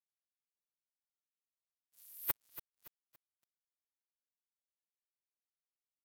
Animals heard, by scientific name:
Poecilimon affinis